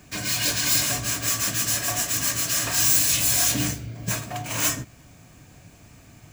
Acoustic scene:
kitchen